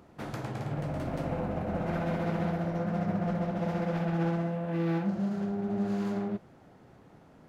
Hoellische Harmonics Part II
My "Falltuer Samplepack" deals with the mysterious sounds i recorded from the door to the loft of our appartement :O
The Recordings are made with a Tascam DR-05 in Stereo. I added a low- and hipass and some fadeouts to make the sounds more enjoyable but apart from that it's raw
dr-05, dynamic, ghosts, haunted, metall, scary, trapdoor